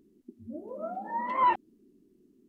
Climbing Rope With Caribiner
A dual mono recording of a carabiner sliding down a braided climbing rope towards the microphone. Rode NTG-2 > FEL battery pre-amp > Zoom H2 line in.
climbing-rope, mono